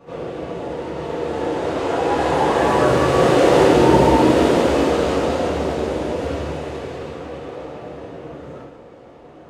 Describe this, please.
Wooden coaster
The sounds of a wooden roller coaster.
roller, amusement, Achterbahn, themepark, atmosphere, wooden, coaster, park, thrill, environment, wood